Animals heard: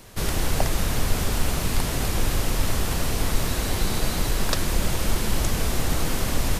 Yellow-rumped Warbler